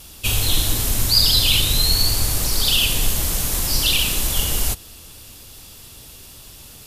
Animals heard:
Eastern Wood pewee, Red-eyed Vireo, Scarlet Tanager